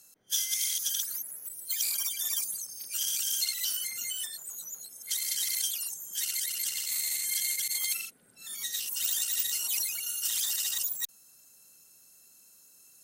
Rewind Music
A simulation of a reel to reel tape recorder being rewound with the heads still in contact with the tape.
backwards, reel-to-reel